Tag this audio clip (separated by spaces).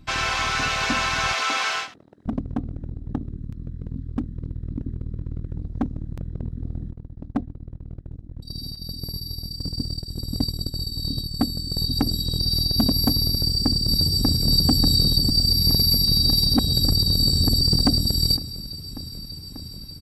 diesel rail-way locomotive